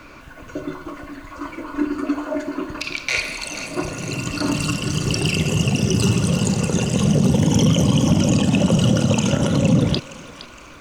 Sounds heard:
sink (filling or washing), domestic sounds and home sounds